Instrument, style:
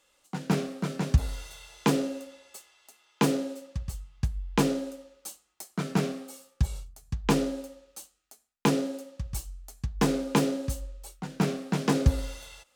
drum kit, rock